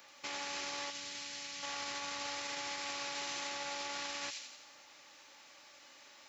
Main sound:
fan